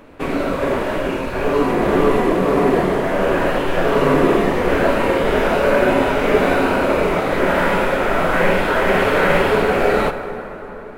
Granular Voice
Granular processed voices.
Noise, Experimental, Ambient